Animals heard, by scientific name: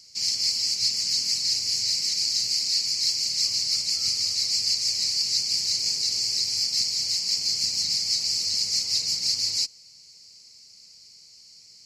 Cicada orni